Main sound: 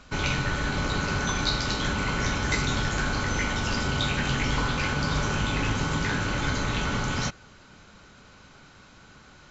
pump